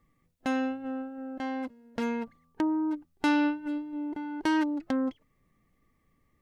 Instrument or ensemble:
acoustic guitar